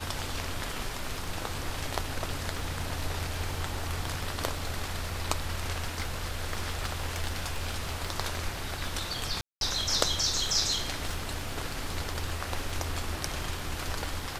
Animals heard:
Ovenbird